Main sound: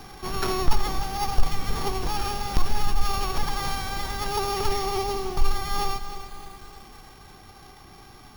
mosquito